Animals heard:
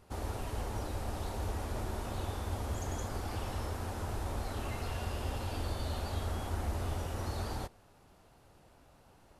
Black-capped Chickadee, Red-winged Blackbird